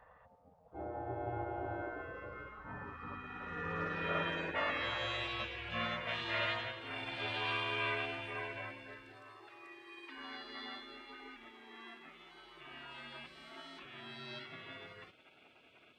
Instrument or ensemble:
wind octet